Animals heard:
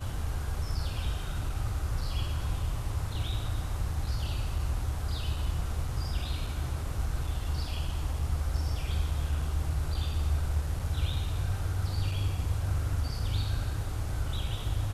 Red-eyed Vireo